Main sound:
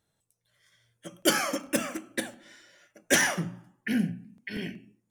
throat clearing